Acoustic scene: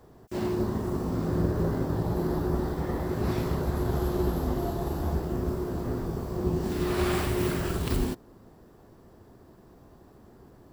elevator